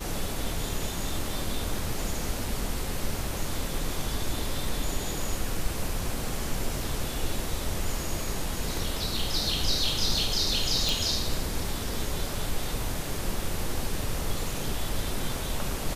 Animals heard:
Black-capped Chickadee, Ovenbird, Unknown